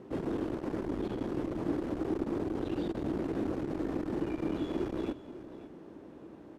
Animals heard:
Hermit Thrush, Red-eyed Vireo